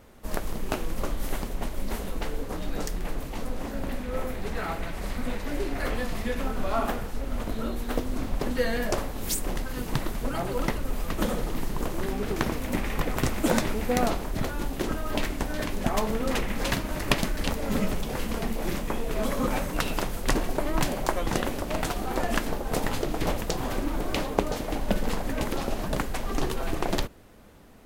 0018 Footsteps stairs
People walking stairs and talk. Metro station.
20120112
field-recording, korean, seoul, stairs, voice